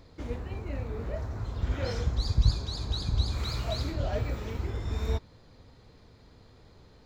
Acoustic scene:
park